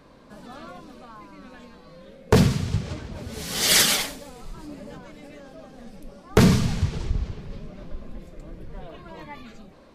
People talking, eating and drinking, occasional fireworks.
banter, crack, party, people, rocket, village, woosh